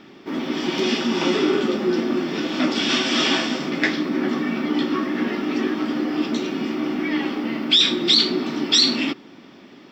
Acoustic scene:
park